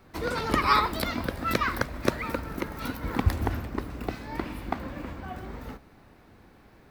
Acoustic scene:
park